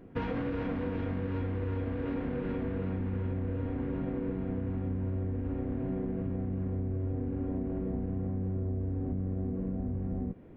Hi everyone!
SFX for the scream moment in horror game or movies.
Software: Reaktor.
Just download and use. It's absolutely free!
Best Wishes to all independent developers.
ghost, fear